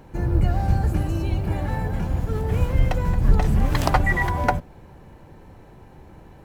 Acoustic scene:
car